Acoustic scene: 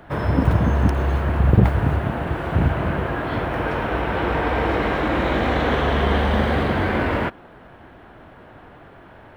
street